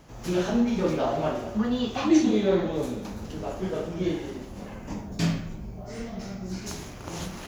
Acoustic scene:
elevator